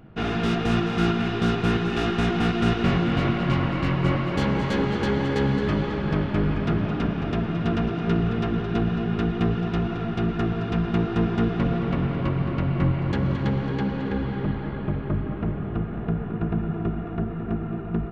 did this on keyboard on ableton live hope u like it :)